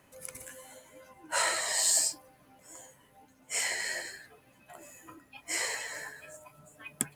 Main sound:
sigh